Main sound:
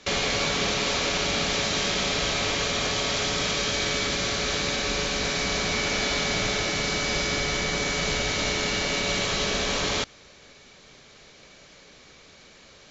pump